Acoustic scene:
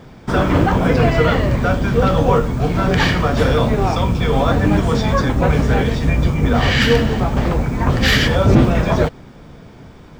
crowded indoor